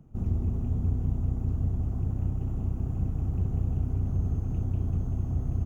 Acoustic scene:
bus